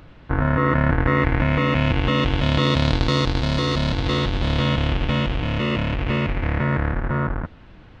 repetitive sound kinda spooky